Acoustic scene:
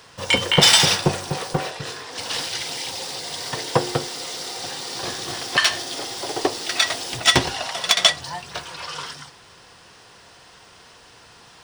kitchen